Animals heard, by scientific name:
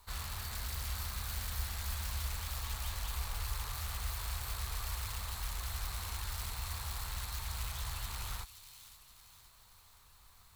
Neocicada hieroglyphica